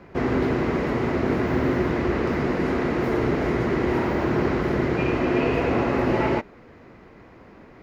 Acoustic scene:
subway station